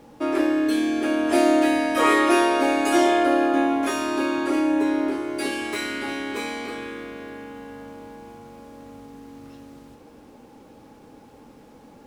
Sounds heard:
harp, musical instrument, music